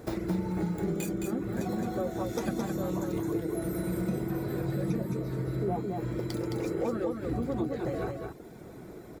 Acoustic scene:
crowded indoor